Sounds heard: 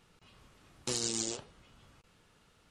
fart